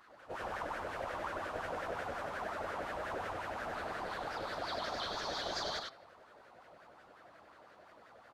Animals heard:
Ovenbird